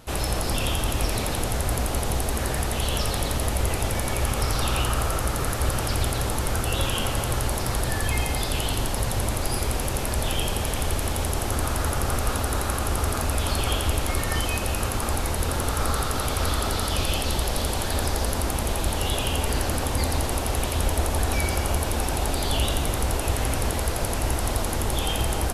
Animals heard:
American Goldfinch, Red-eyed Vireo, Wood Thrush